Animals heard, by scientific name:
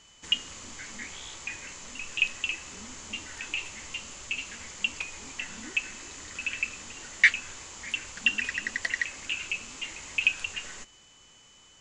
Boana bischoffi, Leptodactylus latrans, Scinax perereca, Sphaenorhynchus surdus